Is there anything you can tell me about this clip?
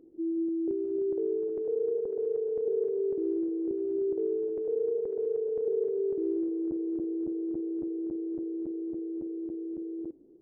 A trip-hoppish blues riff with reverb and an echo effect at the end.
trip-hop, blues, moody